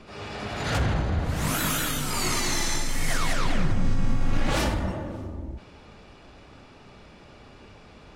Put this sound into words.
Morph transforms sound effect 3
game, impact, hit, dark, woosh, destruction, transformer, morph, atmosphere, transition, cinematic, abstract, moves, horror, Sci-fi, background, scary, stinger, rise, futuristic, noise, drone, opening, metal, transformation, glitch, metalic